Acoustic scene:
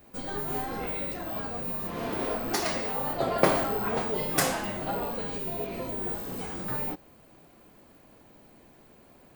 cafe